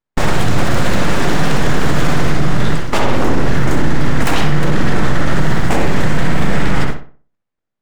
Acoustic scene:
residential area